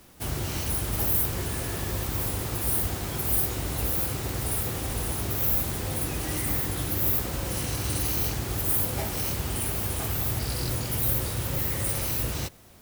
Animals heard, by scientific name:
Ephippiger diurnus